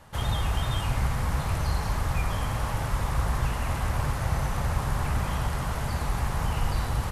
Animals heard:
Gray Catbird, Veery